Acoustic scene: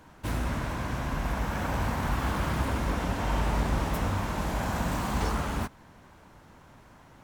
street